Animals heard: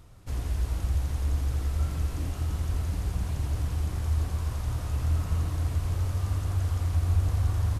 Canada Goose